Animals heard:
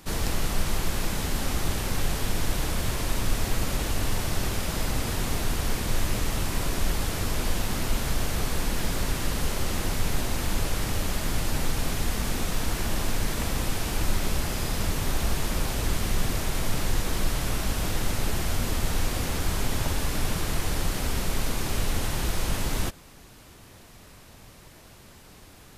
Black-throated Green Warbler